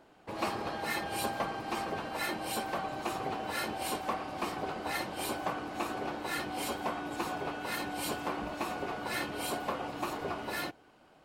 B-25 ENGINE START
B-25 bomber recorded at air show. Engine spin-up with coughing, taxi away.
aviation, aircraft, bomber, military, plane